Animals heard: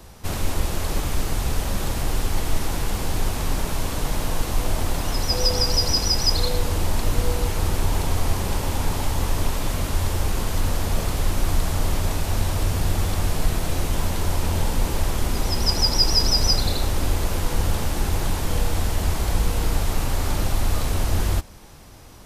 Mourning Dove, Yellow-rumped Warbler